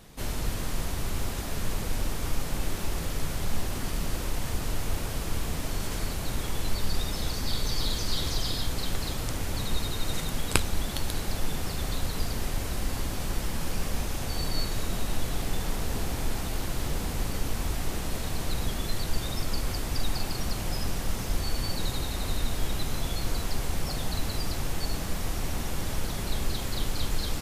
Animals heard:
Black-throated Green Warbler, Ovenbird, Winter Wren